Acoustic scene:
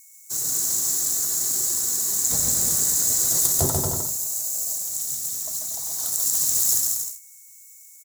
kitchen